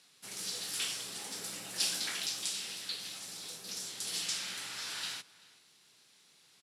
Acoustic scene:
restroom